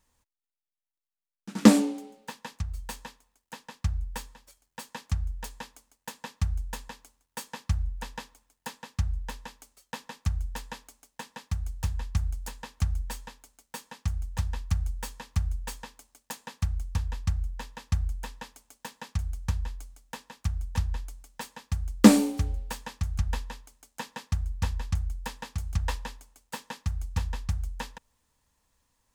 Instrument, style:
drum kit, afrobeat